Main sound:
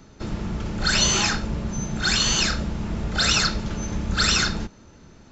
slide rail